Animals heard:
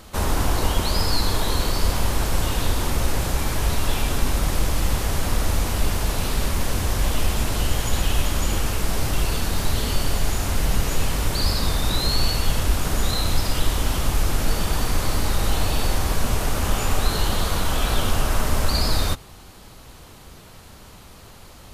Black-throated Green Warbler, Eastern Phoebe, Eastern Wood pewee, Hermit Thrush, Red-eyed Vireo, Scarlet Tanager